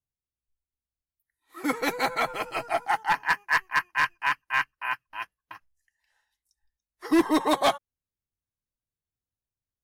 Evil laugh.
Thank you!